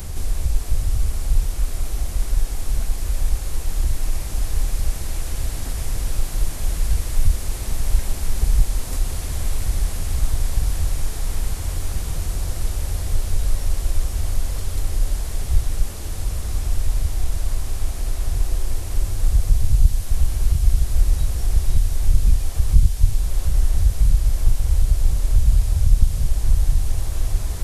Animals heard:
Song Sparrow